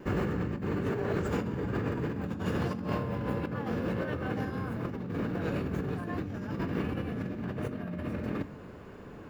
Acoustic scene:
subway